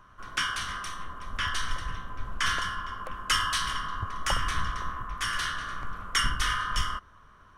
Nelsons-monument metal wire vibrating
bounce, dreamlike, electronics, great, metal, nnsca, vibrate, vibrating, wire, yarmouth